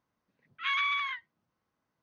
Funny Scream
A failed scream I took from one of my audios. It suppose to be somewhat a fangirl scream but since I'm don't scream really high, the result was this. XD
screen, cute, voice, cartoon, Funny